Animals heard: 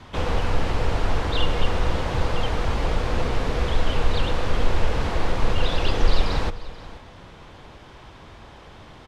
Chestnut-sided Warbler, Red-eyed Vireo